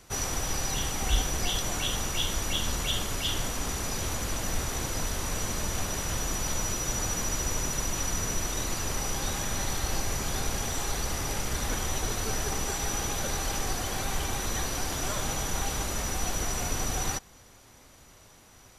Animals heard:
Gray Apalis